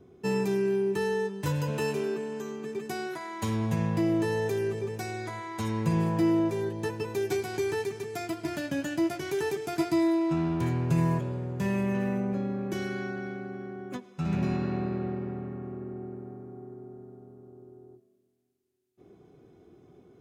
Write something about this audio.
Folk ballad guitar improv.
Playing Vst guitar on my keyboard in Balkan style.
acoustic, balkan, ballad, chords, clean, folk, guitar, improvisation, loop, mellow, melody, music, playing, vst